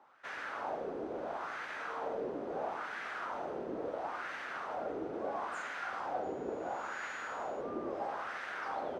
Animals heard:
Rufous-breasted Wren, Rufous-capped Warbler